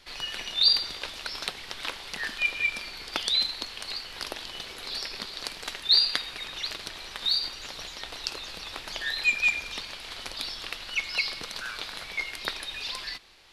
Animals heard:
Iiwi